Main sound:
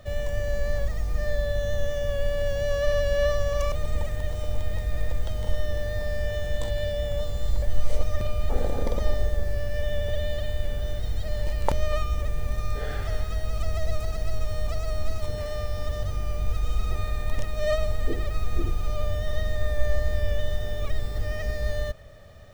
mosquito